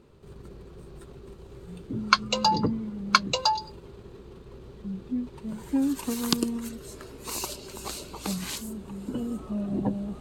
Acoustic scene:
car